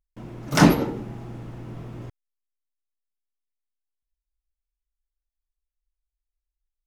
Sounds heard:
microwave oven, domestic sounds and home sounds